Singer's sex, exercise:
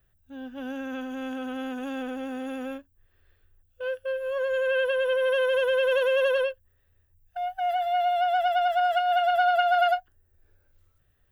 female, long tones